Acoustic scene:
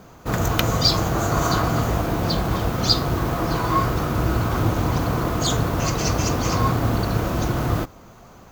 park